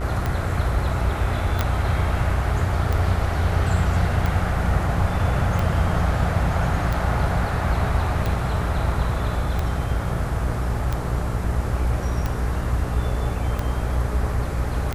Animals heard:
Black-capped Chickadee, Northern Cardinal, unidentified bird